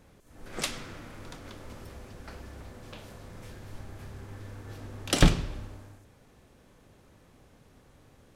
Door (open and close)
A door opening and closing
campus-upf, open